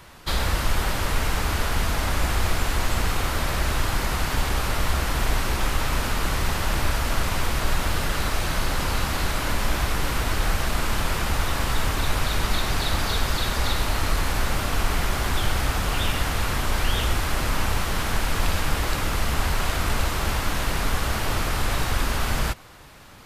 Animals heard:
Blackburnian Warbler, Ovenbird, Red-eyed Vireo